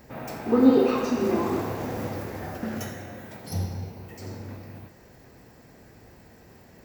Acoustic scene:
elevator